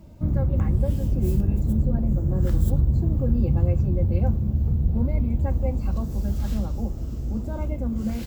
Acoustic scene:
car